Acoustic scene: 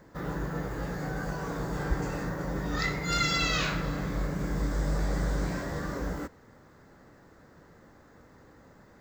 residential area